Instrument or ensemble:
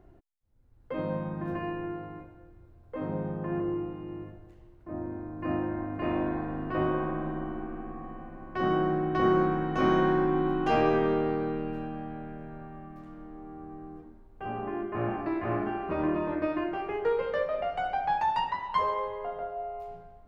solo piano